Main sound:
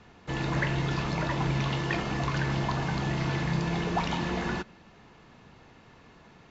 pump